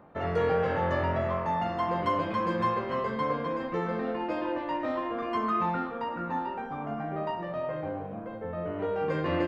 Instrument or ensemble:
solo piano